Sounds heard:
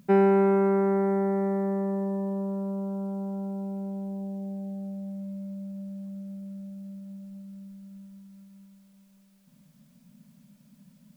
keyboard (musical), musical instrument, music